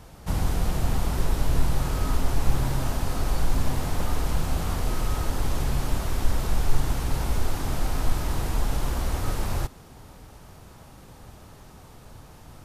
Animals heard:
Black-throated Green Warbler